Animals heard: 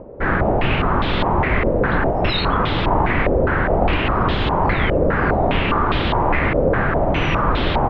Orange-billed Nightingale-Thrush, Rufous-collared Sparrow